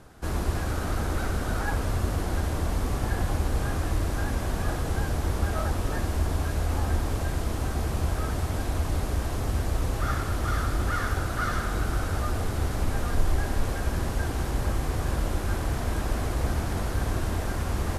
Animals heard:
American Crow, unidentified bird